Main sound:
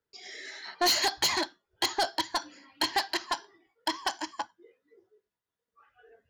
cough